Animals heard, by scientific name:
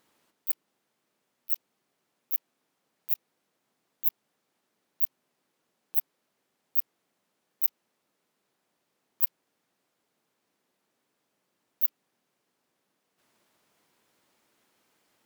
Phaneroptera nana